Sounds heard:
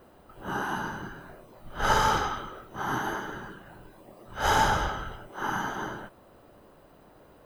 breathing, respiratory sounds